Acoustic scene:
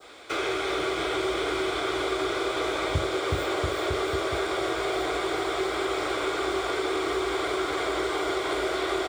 subway